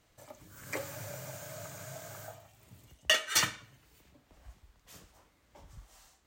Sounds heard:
cutlery dishes, footsteps, running water